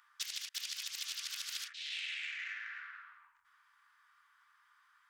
IDM Click 2
Glitch Clicks..... No?
glitch, 999-bpm, melody, cinema, soundscape, idm